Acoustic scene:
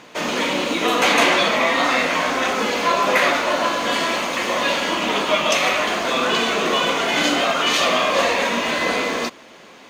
cafe